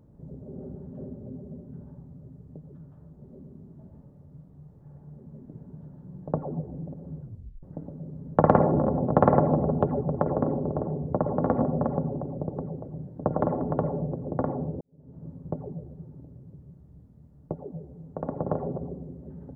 GGB 0304 suspender NE10SE
Contact mic recording of the Golden Gate Bridge in San Francisco, CA, USA at NE suspender cluster 10, SE cable. Recorded February 26, 2011 using a Sony PCM-D50 recorder with Schertler DYN-E-SET wired mic attached to the cable with putty. Outer cables quite active today!